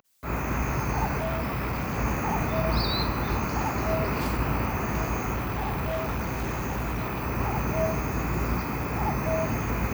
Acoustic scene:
park